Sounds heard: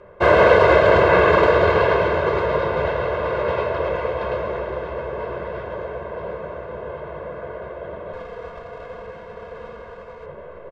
train, rail transport, vehicle